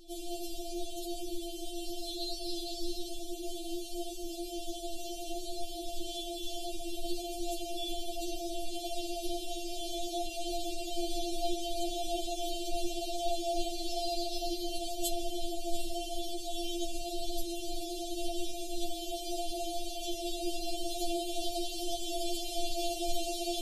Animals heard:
Common Yellowthroat, Song Sparrow